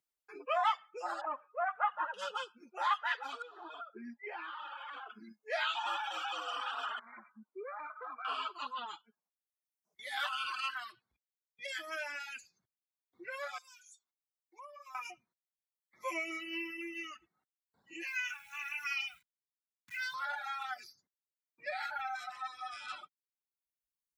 A desperate or crazy man yells with joy. Originally made for a castaway finding food
Yes, Male, Cheer